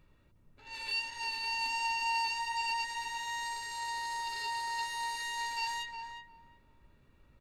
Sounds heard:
bowed string instrument, musical instrument, music